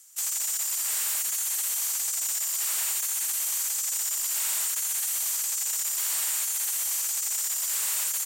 (WARNING HEADPHONE USERS!)
A horrible sound for a contest, created by scraping an mbira with a rusted knife, layering it and staggering it, before speeding it up and layering it again. I dread to think what use someone might have for this! It came 2nd place.
The sound was recorded using a "H1 Zoom V2 recorder".
Originally edited using Audacity and Paulstretch on 26th September 2016.